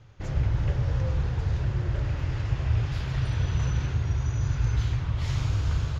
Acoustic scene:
residential area